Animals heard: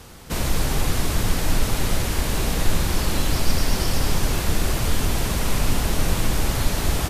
Black-throated Blue Warbler